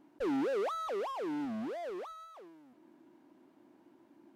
ET-1PitchMadness03
Crazily pitched note hit. Recorded from a circuit bent Casio PT-1 (called ET-1).
bent, circuit, circuitbent, lofi, pitch